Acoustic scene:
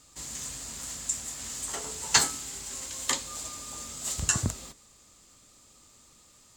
kitchen